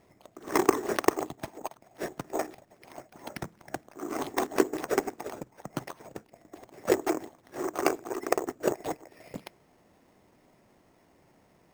Content warning
german shepherd eating dog food